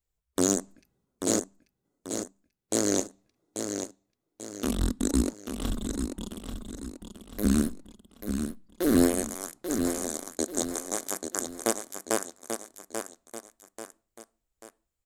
Fart Squeeze
I needed a comic sound for pressing something out of a bottle, so I did some fart noises with my mouth ;)